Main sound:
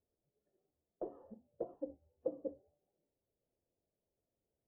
cough